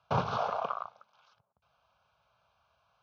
Created for a video game I'm developing with a bunch of friends. Perfect for a headshot in a shooter video game or when an enemy's head/body is reduced to a bloody pulp by a powerful attack. Works just as well when you combine with another sound(like an explosion, rifle shot, etc.) Could work well for a action film as well!
Made using a lot of sounds I collected from a lot of different sources. Produced with Ableton Live 9.
exploding-flesh, gore-splatter